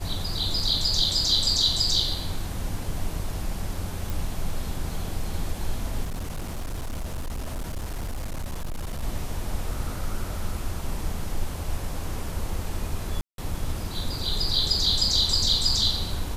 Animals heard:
Hairy Woodpecker, Hermit Thrush, Ovenbird